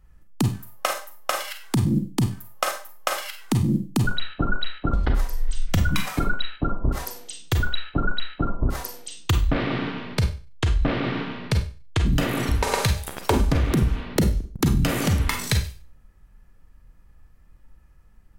Glitch Drums Experimental
Experimental, Glitch, Drums